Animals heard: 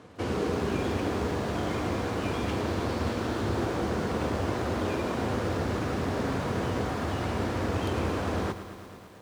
American Robin